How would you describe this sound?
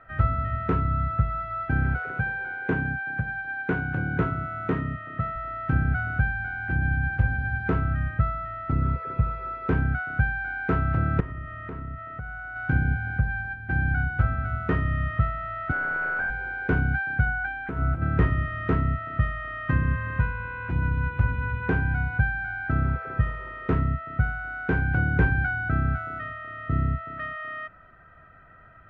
Desert background music
Background music I made for a game a few years ago, sadly it never got released so I decided to share it with everyone here!
This one was supposed to be used for a desert level.
Please show my name in the credits if you use my music.
And send me a message and link I'm excited to see what you used it for!